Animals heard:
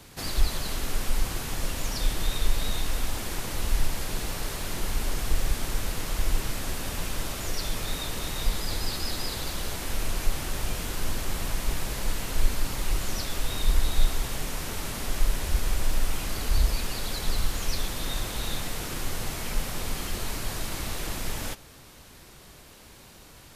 Mountain Chickadee, Yellow-rumped Warbler